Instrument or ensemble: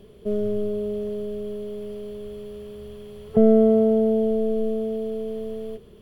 electric guitar